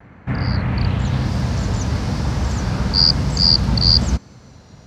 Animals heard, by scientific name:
Eumodicogryllus bordigalensis